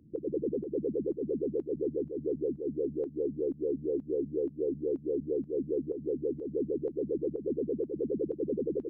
lfo wobble
A long single note with LFO modulation of pitch, filter and pan. Typical synthesizer 'wobble' effect.